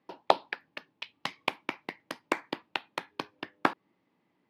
This sound represents a clap. When we want to show that we are proud of an action or a speech, we usually applaud. So I tried to transmit this action.